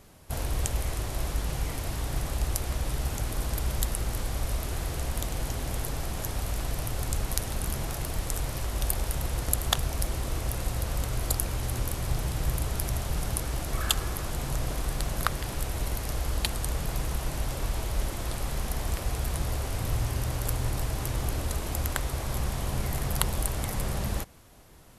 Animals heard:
Red-bellied Woodpecker